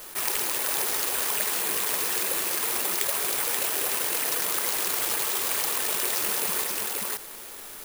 Creek in Glacier Park, Montana, USA